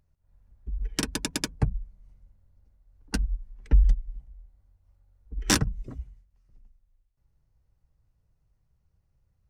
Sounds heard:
car, motor vehicle (road), vehicle